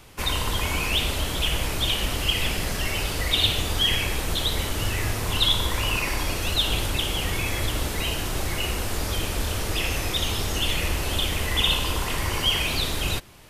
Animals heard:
Black-headed Grosbeak, Hermit Warbler